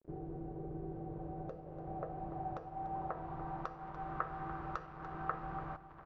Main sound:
valve